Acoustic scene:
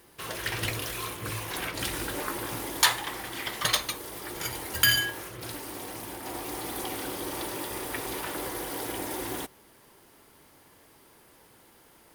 kitchen